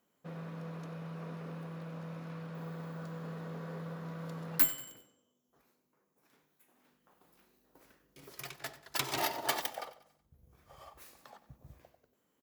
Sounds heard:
cutlery dishes, footsteps, microwave